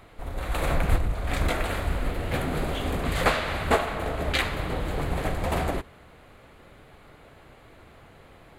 Waterloo, south bank skaters